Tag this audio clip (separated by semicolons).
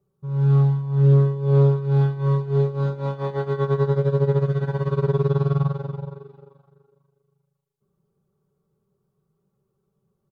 black; clarinet; fi; fiction; mirror; sci; tremolo